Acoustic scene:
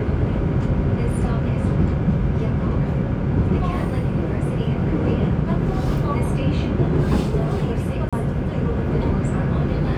subway